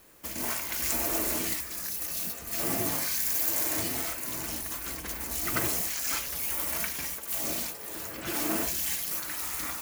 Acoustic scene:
kitchen